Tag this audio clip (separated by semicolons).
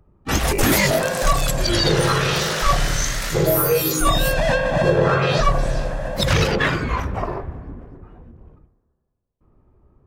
abstract; atmosphere; background; cinematic; dark; destruction; drone; futuristic; game; glitch; hit; horror; impact; metal; metalic; morph; moves; noise; opening; rise; scary; Sci-fi; stinger; transformation; transformer; transition; woosh